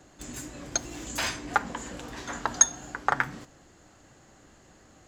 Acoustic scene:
restaurant